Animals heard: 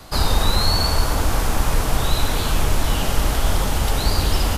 Eastern Phoebe, Eastern Wood pewee, Scarlet Tanager